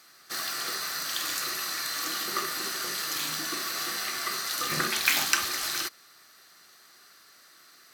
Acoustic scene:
restroom